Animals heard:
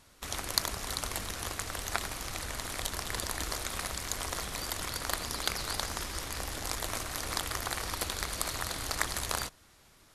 American Goldfinch